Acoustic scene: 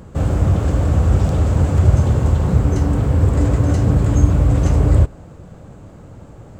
bus